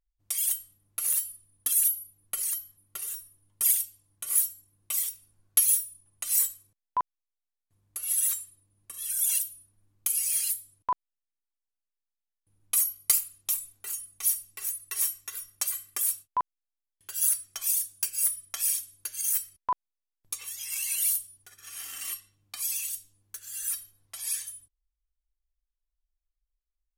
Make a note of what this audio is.
Sharpen Knives
small, ambience, cafre, stereo, cafe, catering, busy, field-recording, less, pack